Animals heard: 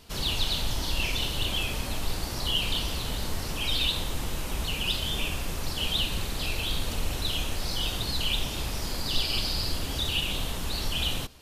Ovenbird, Pine Warbler, Red-eyed Vireo